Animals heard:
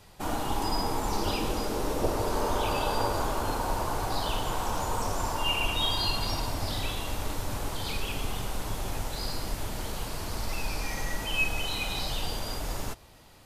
Black-throated Blue Warbler, Black-throated Green Warbler, Blackburnian Warbler, Hermit Thrush, Red-eyed Vireo, Unknown